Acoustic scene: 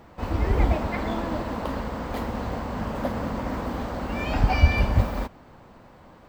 residential area